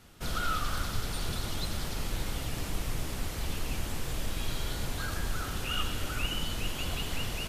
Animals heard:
American Crow, Chipping Sparrow, Great Crested Flycatcher, Red-eyed Vireo, Unknown